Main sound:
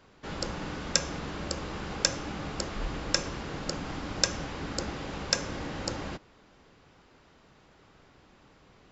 valve